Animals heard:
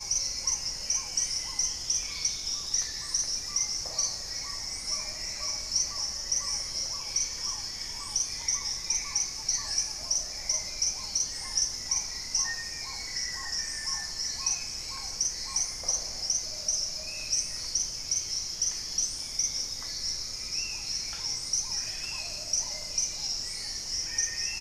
Black-faced Antthrush, Black-tailed Trogon, Dusky-capped Greenlet, Dusky-throated Antshrike, Hauxwell's Thrush, Paradise Tanager, Plumbeous Pigeon, Red-necked Woodpecker, Spot-winged Antshrike, Undulated Tinamou, unidentified bird